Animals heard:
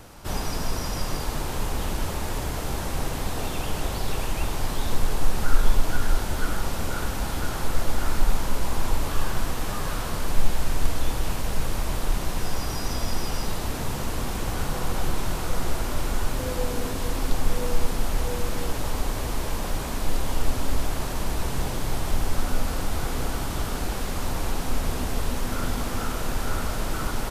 American Crow, Purple Finch, Yellow-rumped Warbler